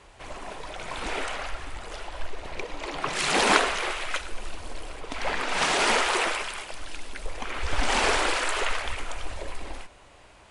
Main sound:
waves